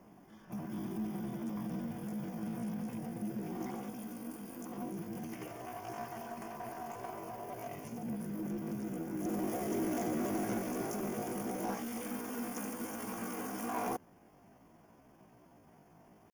Running water from tap
catering, stereo, tap, water